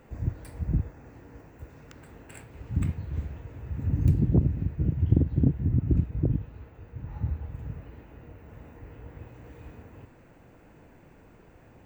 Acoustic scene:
residential area